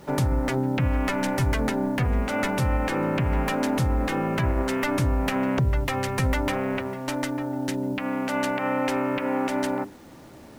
Nodens (Field Song)
This is a short loop made for a video game. A relaxing but lighthearted piece that I imagined for a menu screen or on a field/park/cutscene of some sort. It doesn't strike me as something suitable for motion, but it is available for any use.
game, music, sample, video